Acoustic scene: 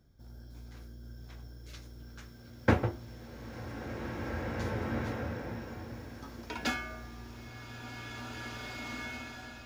kitchen